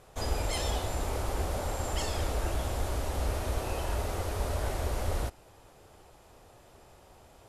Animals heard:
Song Sparrow, Yellow-bellied Sapsucker